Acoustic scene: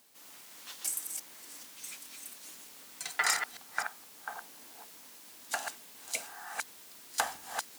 kitchen